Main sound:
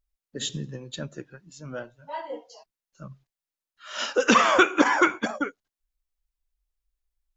cough